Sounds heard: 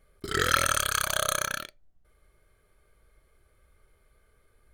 burping and eructation